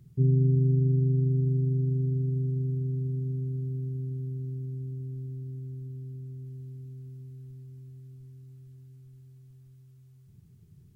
C minor E (6th) string 8th fret, A (5th) string 6th fret, D (4th) string 5th fret. If any of these samples have any errors or faults, please tell me.